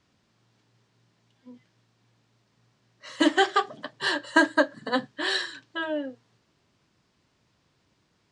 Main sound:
laughter